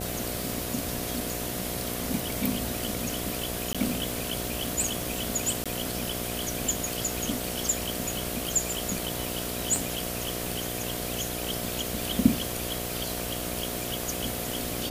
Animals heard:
Mouse-colored Penduline-Tit